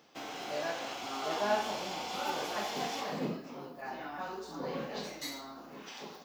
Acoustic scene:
crowded indoor